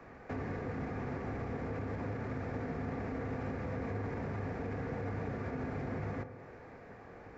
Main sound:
fan